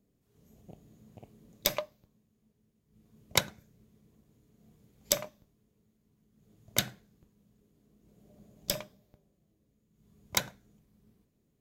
light click
switch, light, light-switch